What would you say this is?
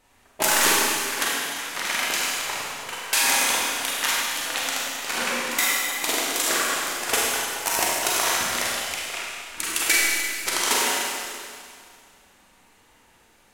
Aluminium Cans Crushed
A stereo recording of aluminium beer cans being crushed by two pairs of feet prior to recycling. Rode NT4 > FEL battery pre-amp > Zoom H2 line in.